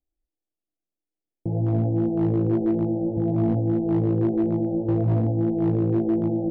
140 sound fx 9
140-bpm dubstep sound-fx
140-bpm, dubstep, sound-fx